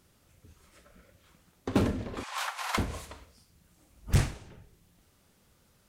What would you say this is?
fridge oc 2
Opening fridge, taking out milk. Putting milk back, closing fridge.
door, fridge, kitchen, milk